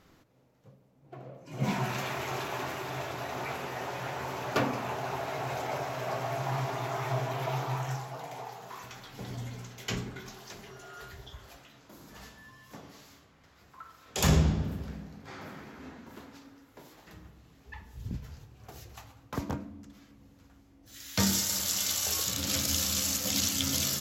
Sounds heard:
door open close, footsteps, phone ringing, running water, toilet flushing